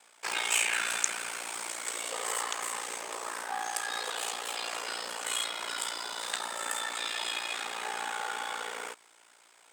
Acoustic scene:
subway station